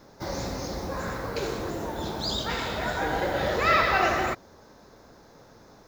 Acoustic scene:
park